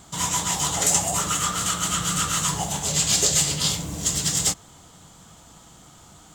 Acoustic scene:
restroom